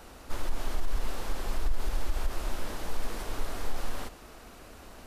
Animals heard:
Canada Warbler